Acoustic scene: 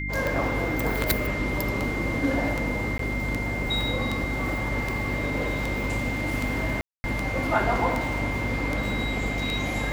subway station